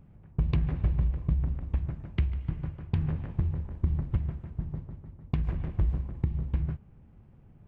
5thBD L∞p-100BPM-MrJkicKZ
Fith Bass Drum L∞p 100BPM - ESCAPE
You incorporate this sample into your project ... Awesome!
If you use the loop you can change it too, or not, but mostly I'm curious and would like to hear how you used this loop.
So send me the link and I'll share it again!
Artistically. #MrJimX 🃏
- Like Being whipping up a crispy sound sample pack, coated with the delicious hot sauce and emotional rhythmic Paris inspiration!
Let me serve you this appetizer!
Here you have a taste of it!
MrJkicKZ, Loop, groove, MrJworks, Escape, 4-4, MrJimX, 100bpm, Bass-Drum, works-in-most-major-daws, Drums